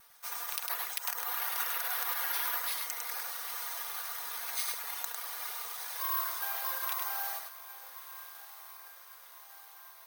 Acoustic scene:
subway